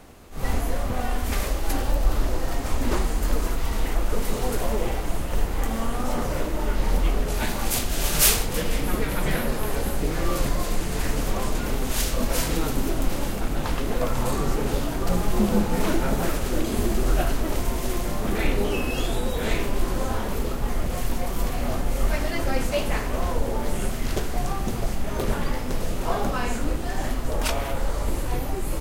0126 Market souvenirs
Music and people talking, English and Korean, in the background. Shop for souvenirs
20120121
music, field-recording, shop, korea, seoul